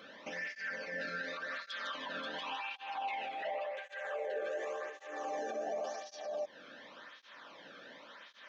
Fmaj-85-rythmpad1
Pad, created for my album "Life in the Troposphere".
pad, ambient